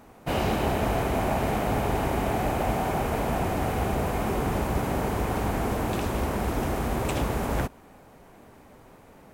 S-Bahn Berlin - Train arrives at station, waits, departs, perspective from the street below
S-Bahn train arrives at station (built on an elevated train track), waits and departs prespective from the street below.
announcement, arrival, arrive, arriving, Berlin, depart, departing, departure, platform, rail, railway, railway-station, S-Bahn, train, trains, train-station